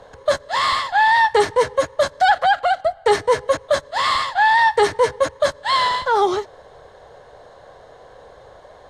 breakup vocal remix 140 bpm
I took a selection then chopped, sequenced, and leveled it to a 4-bar loop at 140 bpm. since it's all eighth notes, it could work at 70 bpm for dubstep.
Sounds freakin' nuts if you double the pitch :)
"Break up: You're sorry?" by AmeAngelofSin
female, 140, vocals, loop, bpm